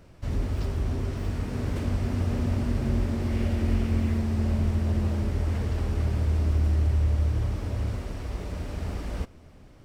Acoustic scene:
bus